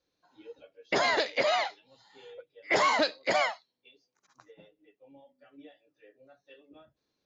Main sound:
cough